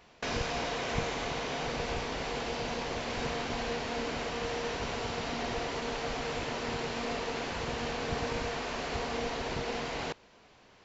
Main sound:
fan